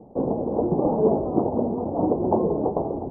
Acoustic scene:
subway station